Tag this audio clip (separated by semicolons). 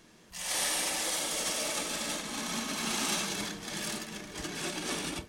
hiss; metal; cloth; object; swish; fabric; slide